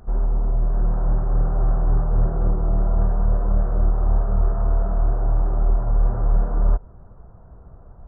A few very strange tracks, from a down-pitched cymbal.